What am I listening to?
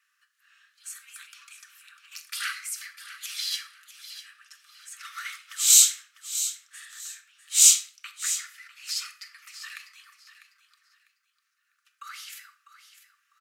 Áudio do som feito por uma pessoa ao pedir silêncio para outras que estavam cochichando, gravado pelo microfone "Neumann TLM 103 (condensador cardióide)" para a disciplina de Captação e Edição de Áudio do curso Rádio, TV e Internet, Universidade Anhembi Morumbi. São Paulo-SP. Brasil.
shut-up, silence, mute, silent